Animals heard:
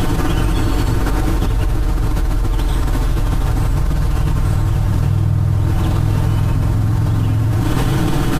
American Crow, Red-breasted Nuthatch, Red-eyed Vireo